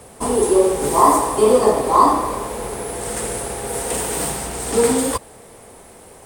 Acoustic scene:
elevator